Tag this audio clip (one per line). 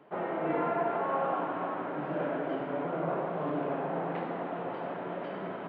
ambience
background
field
general-noise
people
recording
soundscape